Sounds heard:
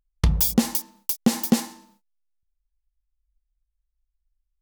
drum, drum kit, percussion, musical instrument, music